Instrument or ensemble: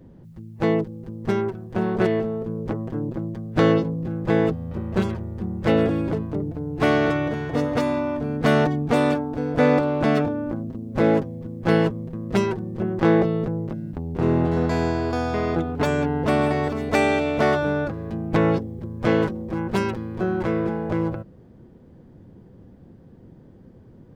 acoustic guitar